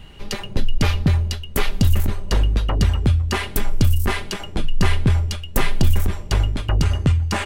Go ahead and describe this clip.
Drum loop and hit Fx.
Edited in Ableton live,Silenth1 Synth.
dub-step, fx, bounce, techno, Drum, electro, hit, rave, house, loop, dance, minimal, effect, club, glitch-hop